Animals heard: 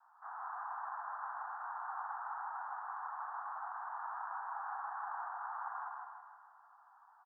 Red-eyed Vireo, Red-winged Blackbird